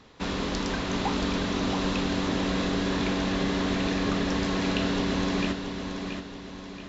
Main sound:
pump